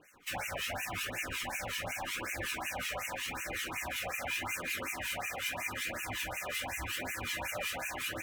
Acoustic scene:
restroom